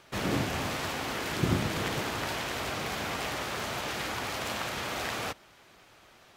rain with thunders
nature, rain, thunder, weather